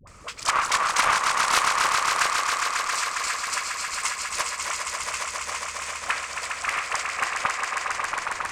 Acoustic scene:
kitchen